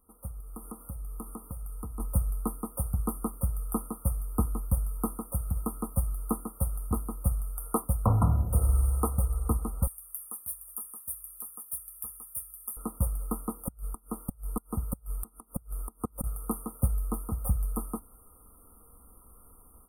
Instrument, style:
drum kit, afrobeat